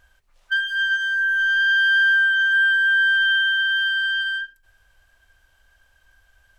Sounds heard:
wind instrument and woodwind instrument, musical instrument, music